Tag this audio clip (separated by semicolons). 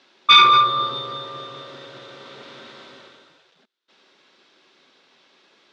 collection; michelsonne; piano; toy